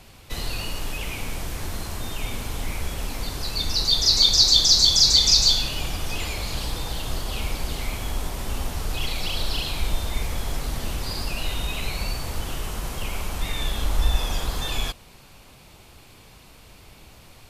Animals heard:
American Robin, Black-capped Chickadee, Blackburnian Warbler, Blue Jay, Chestnut-sided Warbler, Eastern Wood pewee, Mourning Warbler, Ovenbird